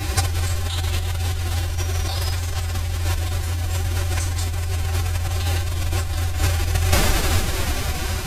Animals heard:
Black-throated Green Warbler